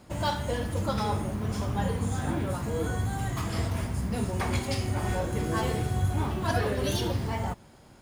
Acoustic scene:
restaurant